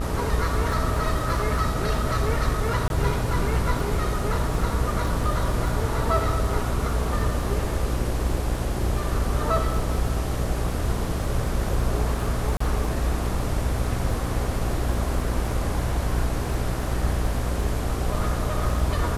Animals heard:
Canada Goose